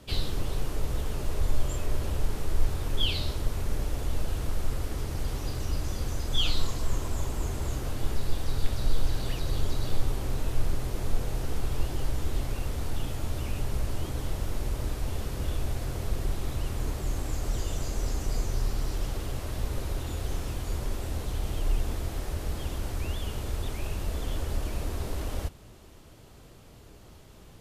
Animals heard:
Black-and-white Warbler, Brown Creeper, Nashville Warbler, Ovenbird, Red-eyed Vireo, Scarlet Tanager